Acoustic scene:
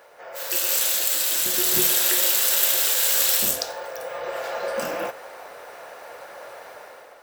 restroom